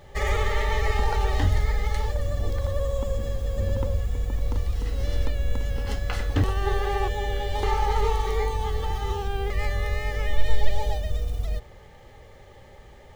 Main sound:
mosquito